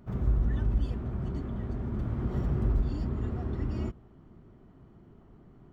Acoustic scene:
car